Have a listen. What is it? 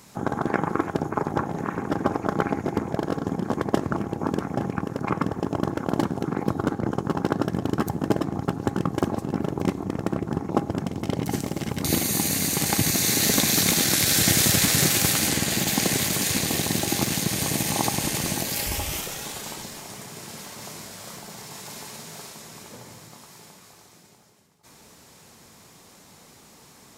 Coffeemaker making coffee and spilling it
A moka pot making coffee and spilling it
coffee, coffeemaker, coffee-pot, spill